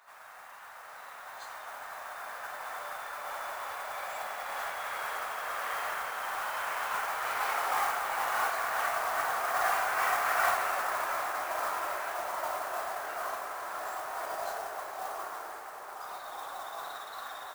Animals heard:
Hairy Woodpecker